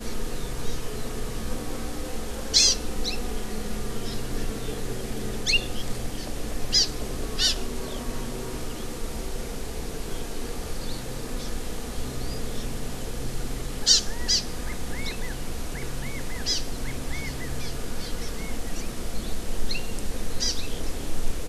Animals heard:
California Quail, Hawaii Amakihi